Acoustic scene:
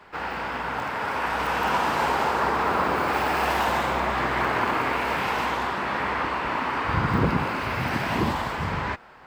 street